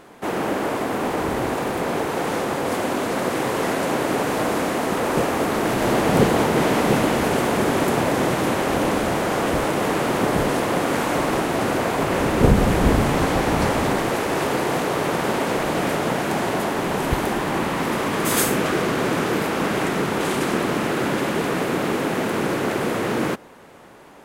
stephanie - the storm 02 - feb 14 - South Portugal
wind, storm, ambient, field, recording